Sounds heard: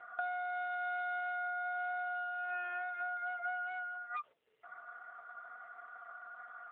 wind instrument and woodwind instrument, musical instrument, music